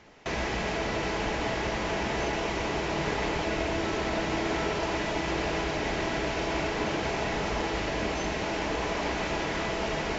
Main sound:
fan